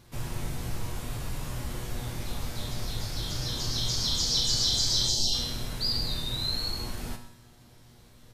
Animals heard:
Eastern Wood pewee, Ovenbird